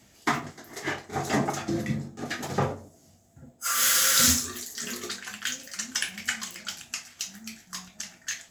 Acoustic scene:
restroom